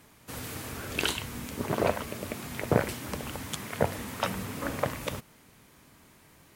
Beer Can / Obrir una llauna de cervesa
La primera cervesa, al migdia.
The first beer, at noon.
Tech Specs:
- Wireless mic Sennheiser ew500 G2
- Zoom H4n
ahh, beer, beure, beverage, can, cervesa, drink, fizz, fuzz, gas, llauna, migdia, obrir, open